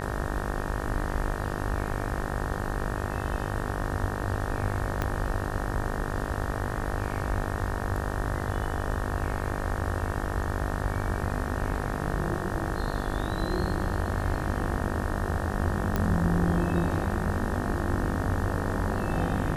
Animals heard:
Eastern Wood-Pewee, Wood Thrush